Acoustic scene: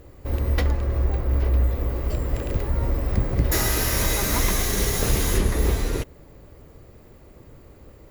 bus